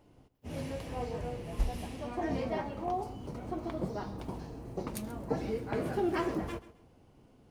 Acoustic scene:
cafe